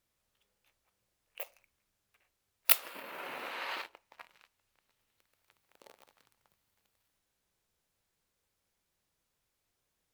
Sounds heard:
fire